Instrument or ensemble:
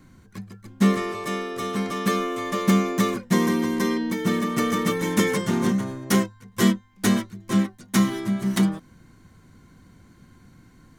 acoustic guitar